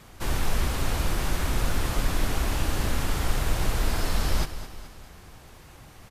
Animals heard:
Black-throated Green Warbler